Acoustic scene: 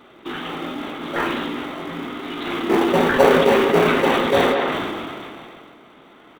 restroom